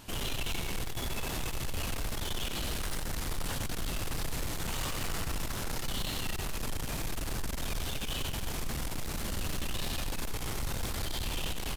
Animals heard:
Hermit Thrush, Red-eyed Vireo